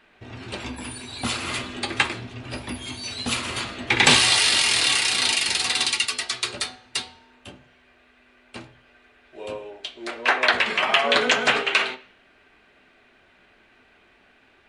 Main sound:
bell